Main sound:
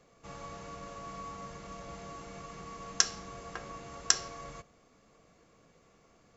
valve